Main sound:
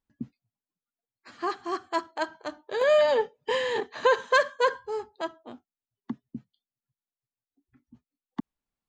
laughter